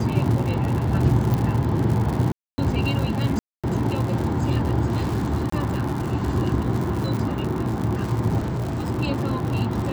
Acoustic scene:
car